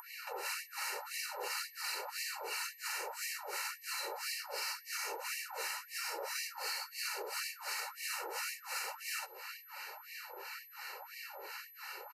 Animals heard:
Black-throated Blue Warbler, Black-throated Green Warbler, Blackburnian Warbler, Pine Warbler